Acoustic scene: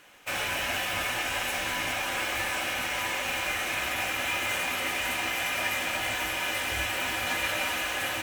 restroom